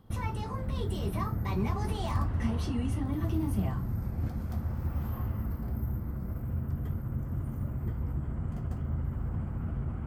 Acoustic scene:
bus